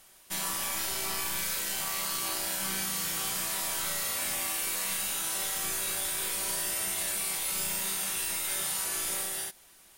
Granulated and comb filtered metallic hit
metal, grain, comb